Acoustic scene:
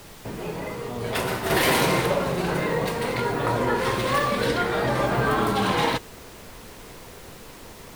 crowded indoor